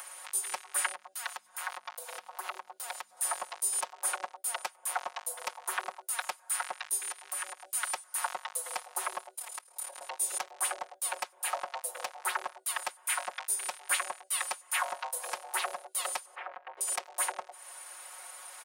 phased delay hat
beat, dance, digital, drum, electronic, loop, modular, synth, synthesizer, techno